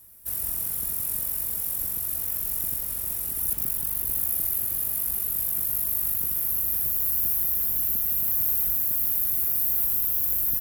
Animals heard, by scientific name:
Polysarcus denticauda